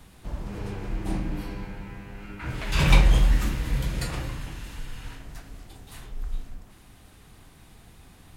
Hissi - Elevator
Painetaan ulkopuolelta hissin nappulaa, hissin tulo, kello, äänisignaali, automaattiovi auki, meno sisään, painetaan kerrosnappulaa, ovi kiinni, kulkua hississä, pysähdys, ovi auki, ulos hissistä, ovi kiinni. Tilataan hissi, hissin ovenkäyntejä kuuluu muista kerroksista. Hissi tulee, kello, automaattiovi auki, kerrosnappula, kulkua, pysähdys, ovi.
Automatic door of an elevator, a lift, sliding open and close, push of a button, riding the elavator
Paikka/Place: Suomi / Finland / Helsinki / Pasila
Aika/Date: 10.11.1983
auki, bell, close, closing, door, elevator, field-recording, finnish-broadcasting-company, hissi, kello, kiinni, lift, nappi, open, opening, ovi, riding, tilaus, yle, yleisradio